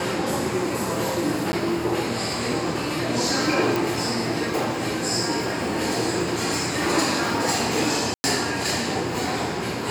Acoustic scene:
restaurant